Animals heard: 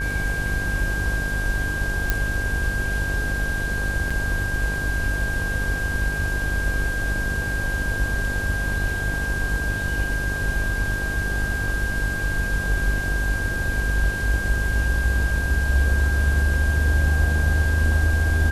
Pileated Woodpecker